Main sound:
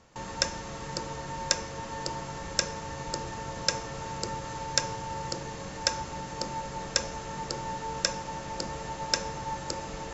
valve